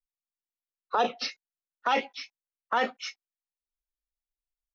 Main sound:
sneeze